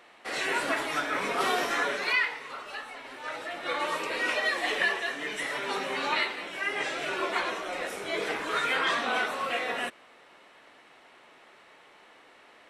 waiting for science night show 240910
24.09.2010: 20.30. the crowd of people (parnets with their children and teenagers) are waiting for chemical experiments show during the Science Night in Poznan. the building of Technical University on Piotrowo street.
field-recording, noise, crowd, voices, poland, children, waiting, poznan, hubbub